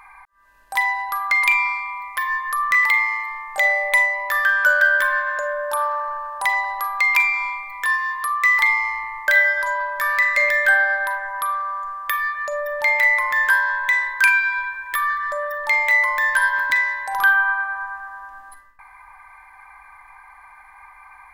Music Box Clockwork - Lullaby
I've recorded a little clockwork music box.
I hope someone would enjoy this as much as I do... :D
Hardware: Zoom H1.